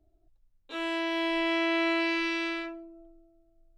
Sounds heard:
bowed string instrument, musical instrument, music